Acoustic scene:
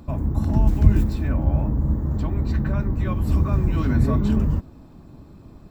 car